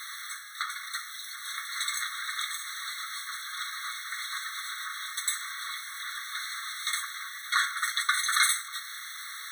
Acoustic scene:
kitchen